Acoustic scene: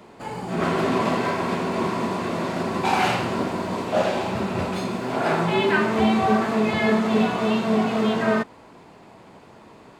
cafe